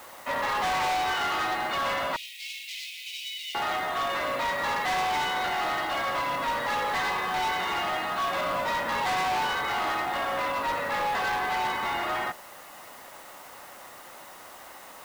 Church Bells, Distant, A
Raw audio of church bells ringing in the distance from "All Saints, Witley". Captures the end of the ringing session, allowing the bells to fade out and the regular ambiences to intervene.
An example of how you might credit is by putting this in the description/credits:
The sound was recorded using a "H1 Zoom recorder" on 31st December 2016.